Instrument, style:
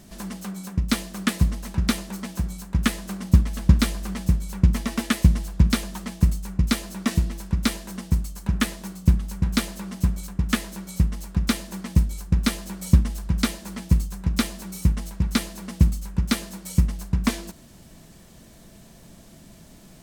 drum kit, rock